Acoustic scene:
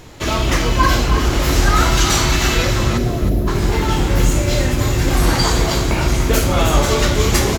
restaurant